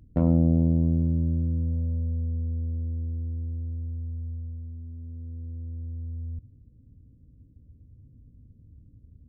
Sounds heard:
bass guitar, guitar, plucked string instrument, musical instrument, music